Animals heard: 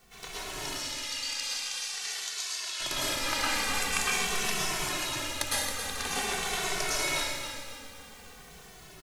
Apapane